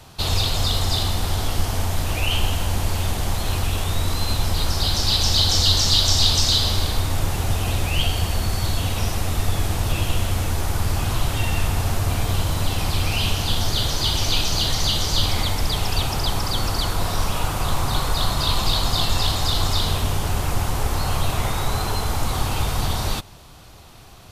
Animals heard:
Black-throated Green Warbler, Blue Jay, Eastern Wood pewee, Great Crested Flycatcher, Ovenbird, Red-eyed Vireo